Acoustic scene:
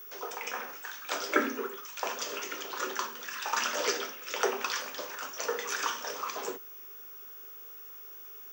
restroom